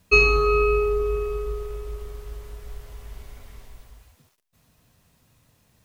multisample pack of a collection piano toy from the 50's (MICHELSONNE)